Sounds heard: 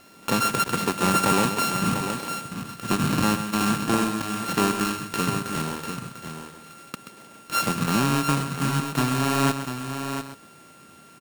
singing, human voice